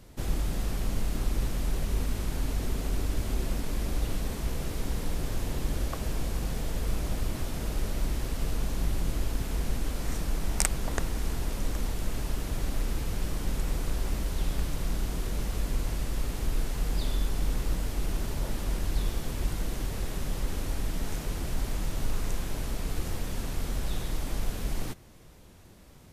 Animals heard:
Blue-headed Vireo